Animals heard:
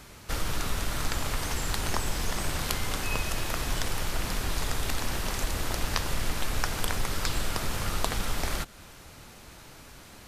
American Crow, Blackburnian Warbler, Wood Thrush